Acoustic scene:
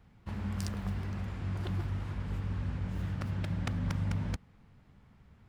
residential area